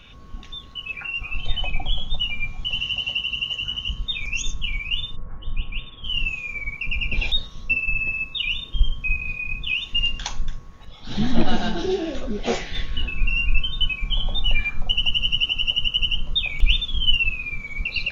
Sound from a little music box with a mechanical bird in a public exhibition.